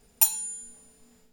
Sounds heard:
cutlery and silverware, domestic sounds and home sounds